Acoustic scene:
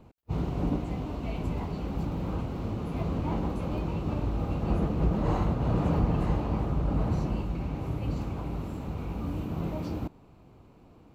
subway